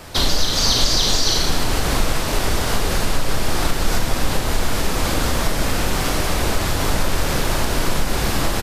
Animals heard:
Ovenbird